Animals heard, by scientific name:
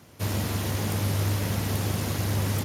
Ancistrura nigrovittata